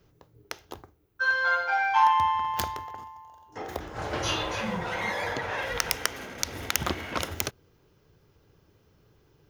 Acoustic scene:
elevator